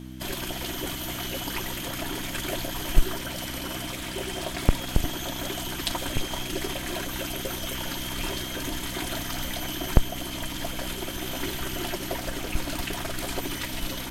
Bako National Park, Borneo Island, Rain Forest Ambience near a water stream daytime 01.10.2013 Roland R-26 XY Mics
Recording made with Roland R-26 XY Mics at Bako National Park, Borneo Island, Rainforest ambience near a water stream during daytime of 01.10.2013
Very loud cicadas included
ambience, Borneo, cicadas, exotic, field-recording, insects, jungle, loud, Malaysia, rainforest, stream, tropical, water